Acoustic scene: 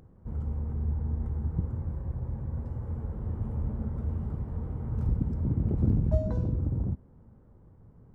car